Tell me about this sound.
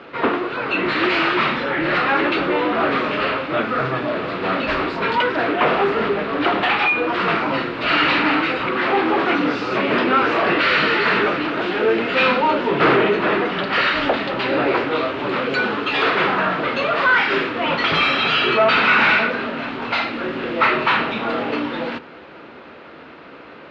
Scottish Restaurant
In August 1994 we went to The Byre in Kenmore / Scotland for a meal.
This recording was done just before, using the portable DAT recorder
from Sony TCD-D7 and the Soundman OKM II. The best "restaurant" sound I ever recorded. Sadly the restaurant went for a new development.
More scottish sounds can be found on:
scotland, restaurant, binaural, crowd, field-recording